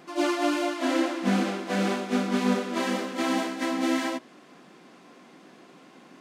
synth-1 sound loop
loop, sound, synth-1, techno, trance, vst